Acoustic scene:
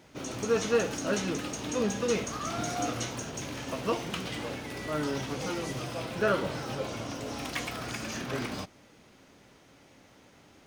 crowded indoor